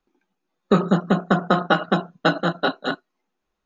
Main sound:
laughter